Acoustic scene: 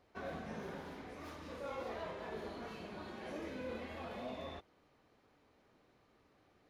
crowded indoor